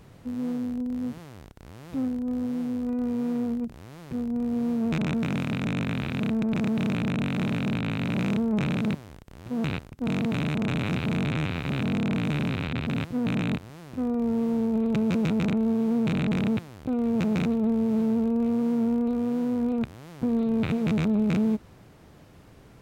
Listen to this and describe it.
Your body is investigated by the unknown while you are sleeping
sleep, unknown, body